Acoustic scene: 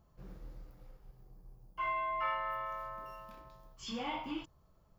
elevator